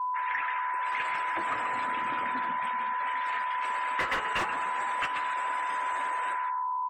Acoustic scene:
kitchen